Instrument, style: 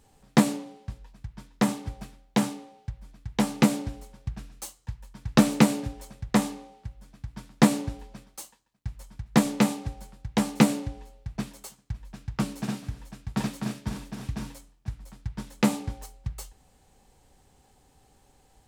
drum kit, latin